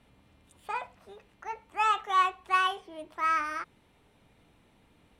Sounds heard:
speech, human voice